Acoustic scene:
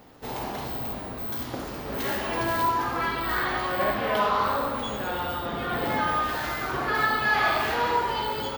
cafe